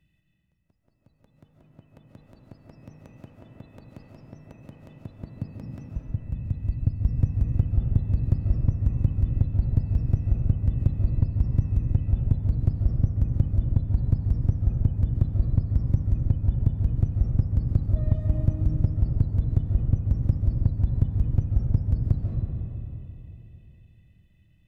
Max Msp + Korg ms20